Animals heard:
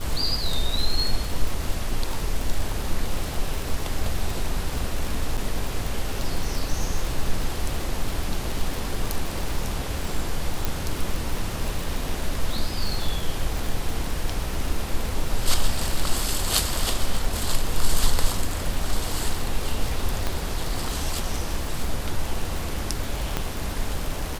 Black-throated Blue Warbler, Eastern Wood pewee